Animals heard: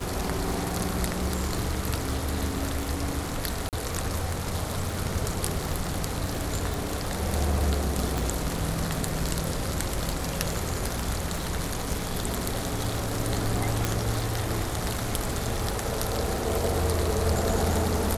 Black-capped Chickadee